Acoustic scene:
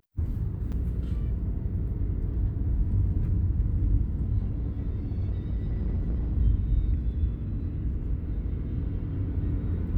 car